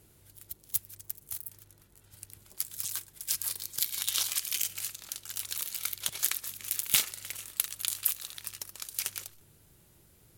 Peeling Onion
pack, catering, mcdonalds, stereo, ambience, food, fast, restraunt, field-recording